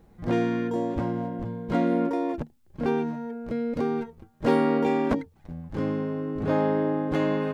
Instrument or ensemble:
acoustic guitar